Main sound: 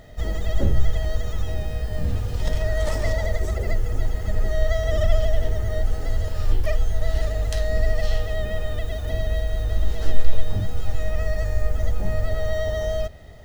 mosquito